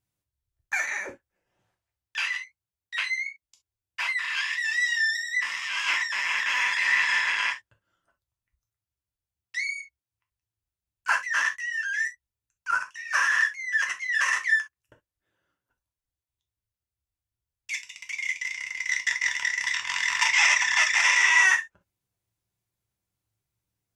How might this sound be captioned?
CLEAN SQUEAK GLASS WIPE
A collection of strange noises made with my throat whilst trying to recreate the sound of cleaning squeaks. Totally organic. Recorded using a Neumann TLM103 & Pro Tools 10. The last one is very bizarre!
Clean, foley, High, sfx, spotfx, Squeak, Squeek, Throat, Voice, Wipe